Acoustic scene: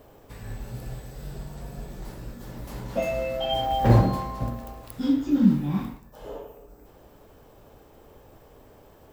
elevator